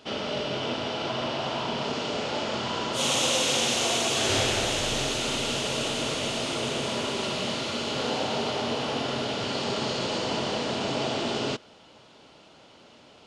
Stream Train Station Noises
I needed a background sound for a play I was involved in to suggest a busy train station in the 1930's. There are various steam sounds, door clucks, whistles and a lot of reverberation sound effect applied.
Steam, Railway, Locomotive, Train, Platform, Ambiance, Station, Whistle